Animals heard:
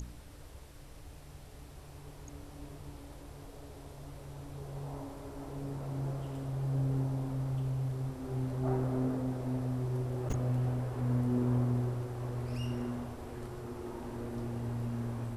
Great Crested Flycatcher